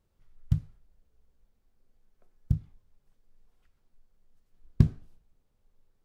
heel down on floor hit thud
down, floor, heel, hit, thud